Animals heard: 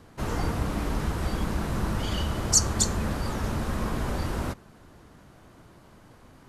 Rufous-capped Warbler